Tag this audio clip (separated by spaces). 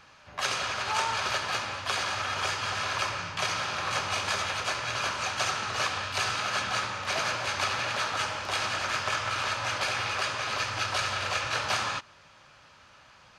muyu sticks biangu Chinese tanggu tluo traditional heterophonic paigu yaogu bofu drums drum Huapengu bayin Xian Dagu field-recording Asia percussion